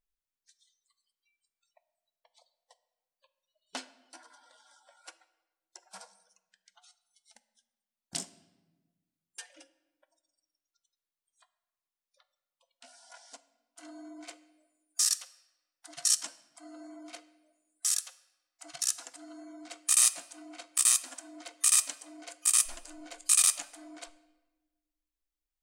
Dot Matrix Impact Printer KX-P1080 on Paper
Mono recording of dot matrix impact printer kx-p1080 printing on paper, includes manual feeding of paper and paper eject. Microphone placed in between print head and driving servo.
Recording quality is subnormal (distant, high noise) due to inappropriate microphone used. There is some clipping when the print head prints due to the large volume difference between the print head and servo; attempts to lower microphone gain to eliminate clipping caused servo to be almost inaudible.